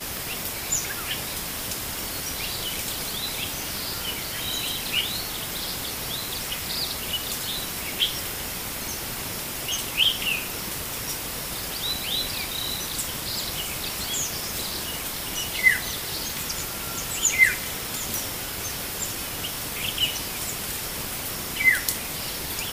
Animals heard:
African Black-headed Oriole, Common Bulbul